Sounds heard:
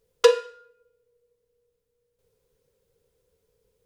cowbell, bell